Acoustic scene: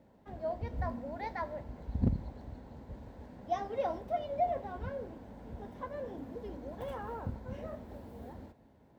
residential area